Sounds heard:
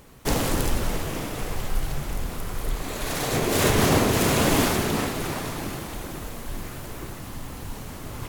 waves and surf, ocean, water